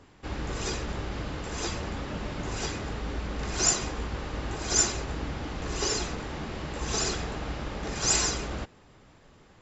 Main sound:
slide rail